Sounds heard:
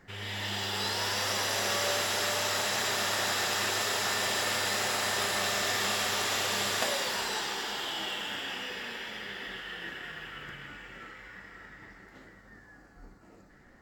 vacuum cleaner